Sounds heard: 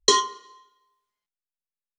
cowbell, bell